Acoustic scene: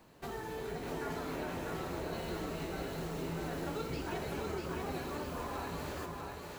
crowded indoor